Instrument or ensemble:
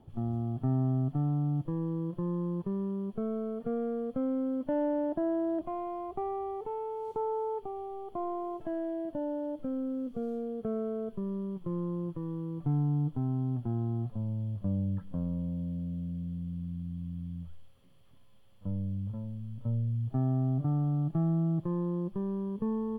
electric guitar